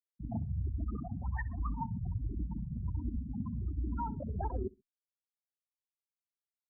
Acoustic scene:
street